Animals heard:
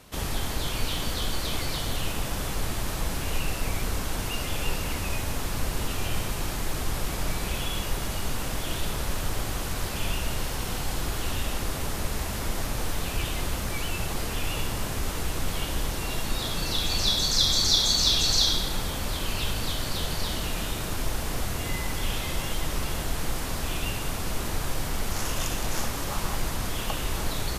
American Robin, Hermit Thrush, Ovenbird, Red-eyed Vireo